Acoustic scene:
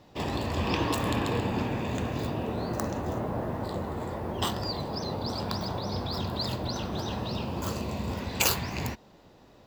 street